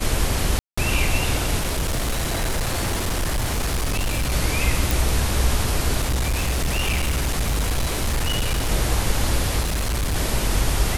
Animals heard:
Great Crested Flycatcher